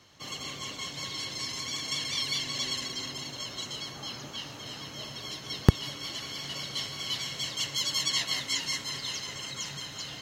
bird sunset sun